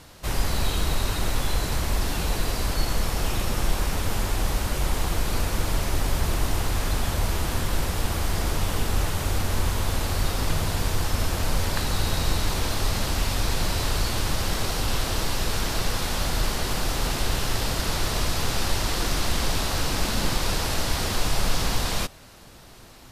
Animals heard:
Red-eyed Vireo, Winter Wren